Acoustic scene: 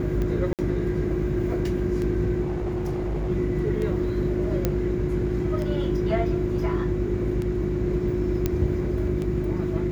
subway